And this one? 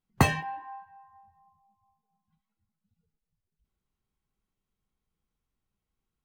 Metal Thud
Heavy metal water bottle dropped on carpeting with ring off.
Thud, Metal, Ring, Clang, Drop, Carpet, Boom